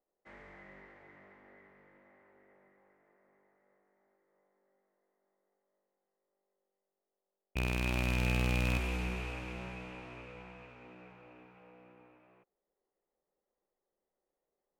2 lengths of 3 different pitches of this low cinematic squelch bass. Played once with a large reverb and again played dry with no fx. This sound is modeled after the Inception movie's large horn blast. It is a low multi-voiced Saw wave with a specific ring modulation setting to give it it's effect.
Made with Native Instrument's Massive inside Ableton Live 9.
Ambience, Ambient, Atmosphere, Bass, Big, Blast, Cinematic, Dark, Distorted, Drone, Film, Free, Honk, Horns, Inception, Large, Loud, Low, Massive, Movie, Power, Powerful, Public, Rattle, Reverb, Ringmod, Squelch